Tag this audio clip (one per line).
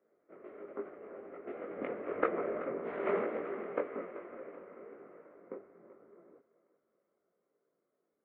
rocket
balcony
rockets
urban
bomb
pyrotechnics
fireworks
war
nature
cannon
newyear
echo
firecrackers
fire-works
fire-crackers
boom
echoey
nye
city
echoes
battle
distant
missle
explosion
delay
mortar
outdoors
new-year